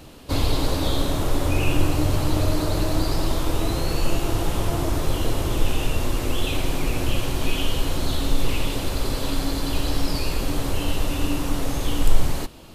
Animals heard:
Eastern Wood pewee, Pine Warbler, Scarlet Tanager